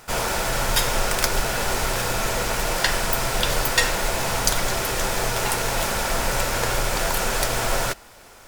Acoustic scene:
restaurant